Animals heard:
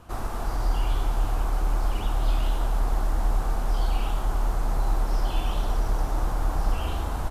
Black-throated Blue Warbler, Red-eyed Vireo